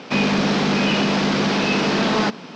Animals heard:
Blue Jay